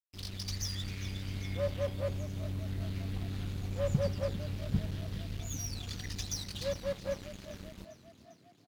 a Serin sings close, then enters a distant Hoopoe call, an airplane, other birds (Great Tit, Blackbird, Serin, Sparrow), flies, distant detonations... Recorded in Pine-Wild Olive forest-Scrub near Puebla del Río, S Spain (Doñana area). I like a lot the weird screeching sound you can hear several times in this recording (1:10-1:30) but can make no suggestion as to source. Can you help? ME66 + MKH30 mics to Shure FP24 and Iriver H120, M/S decoded
ambiance, hoopoe, spring, serin, field-recording, south-spain, birds, nature